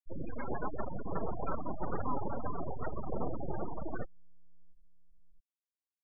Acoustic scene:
crowded indoor